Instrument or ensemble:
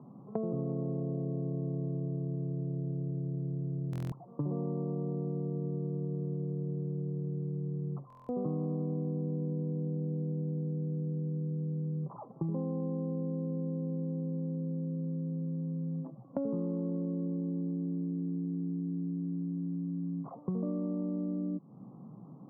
electric guitar